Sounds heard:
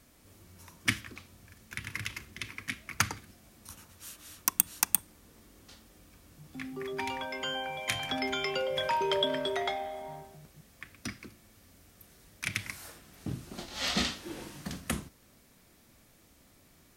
keyboard typing, phone ringing